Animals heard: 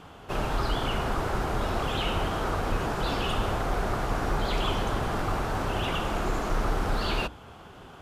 Black-capped Chickadee, Eastern Wood pewee, Red-eyed Vireo